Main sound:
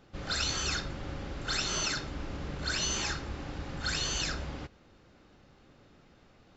slide rail